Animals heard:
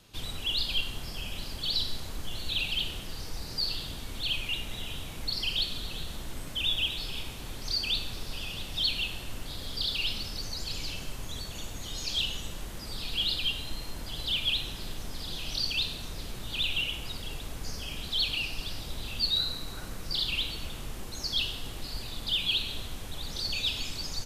American Crow, Black-and-white Warbler, Chestnut-sided Warbler, Eastern Wood pewee, Ovenbird, Red-eyed Vireo